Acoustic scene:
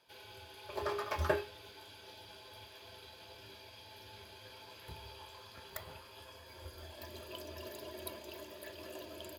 restroom